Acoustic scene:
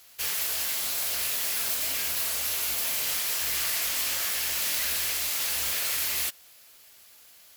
restroom